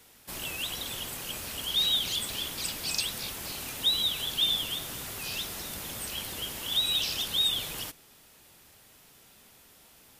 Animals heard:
Red-backed Scrub-Robin